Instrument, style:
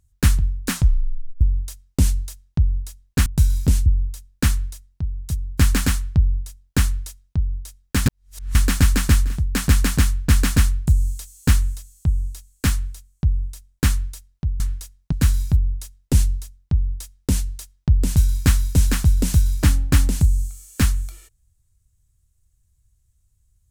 drum kit, rock